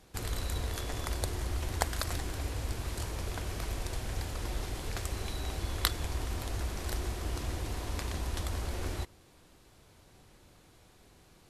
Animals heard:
Black-capped Chickadee